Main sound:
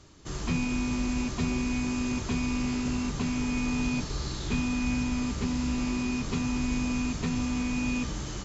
slide rail